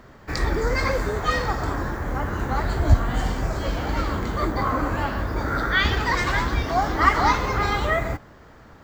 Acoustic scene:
park